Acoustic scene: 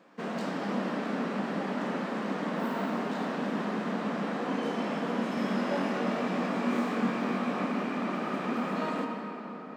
subway station